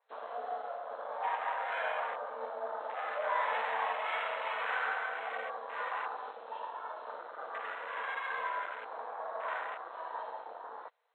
school ambience
I've recorded a school building during a break. Children are going up and down the stairs.
children, field-recording, school